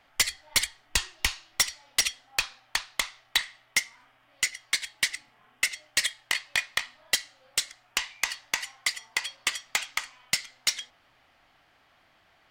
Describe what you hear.
knife rock hit RAW2
Knife hitting a rock
click, knife, rock, scrape